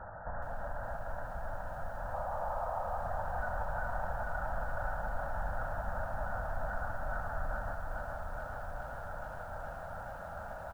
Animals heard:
American Crow, Dark-eyed Junco, Ovenbird